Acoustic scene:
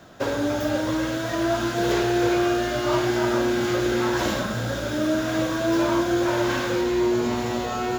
cafe